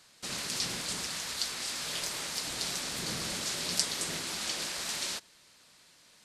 memorial rain1
Memorial Day weekend rain and thunderstorm recordings made with DS-40 and edited in Wavosaur. Rain on the patio in the Sunshine State.
rain, storm